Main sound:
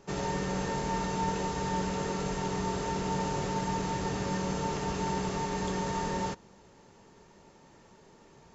pump